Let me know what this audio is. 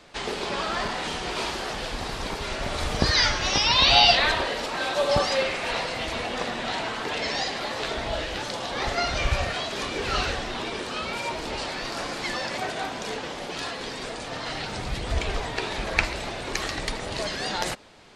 newjersey OC musicpier mono
Monophonic sound out front of the music pier on the boardwalk in Ocean City recorded with DS-40 and edited and Wavoaur.